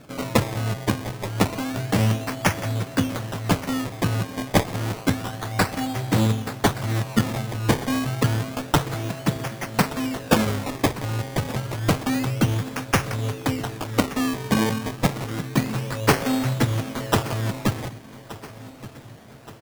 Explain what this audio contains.
Electronic future loop.
Synth:Ableon L,Silent1,Synth1,Kontakt.
acid, bounce, club, dance, dub-step, effect, electro, Electronic, future, house, loop, minimal, original, panning, rave, techno, track, trance